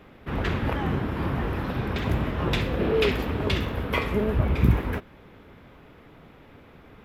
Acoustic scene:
residential area